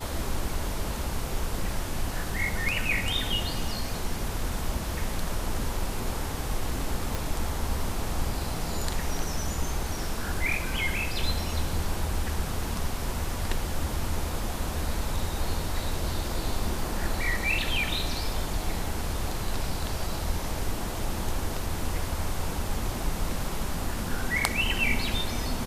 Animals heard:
Black-throated Blue Warbler, Brown Creeper, Ovenbird, Swainson's Thrush